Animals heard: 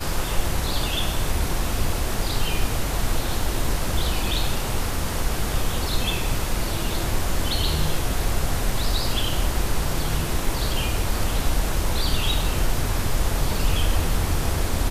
Red-eyed Vireo